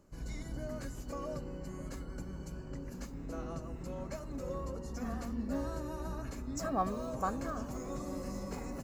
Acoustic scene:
car